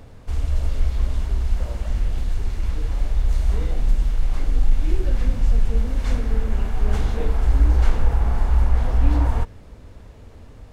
Allen Gardens Waterfall
toronto, gardens, waterfall, allen